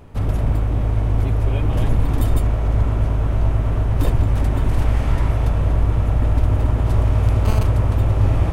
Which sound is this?
01.08.11: the second day of my research on truck drivers culture.Somewhere in Denmark. Recording made inside of the truck cab. The sound of engine, voice of two navigators. Recording is not clean up - there are some disruption (I left all disruption because of some ethnographic assumption - recorder as an interpreter).